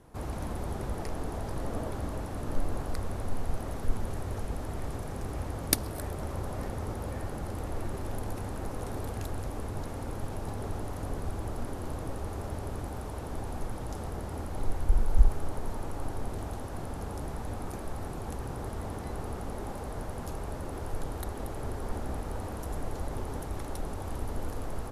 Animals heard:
Mallard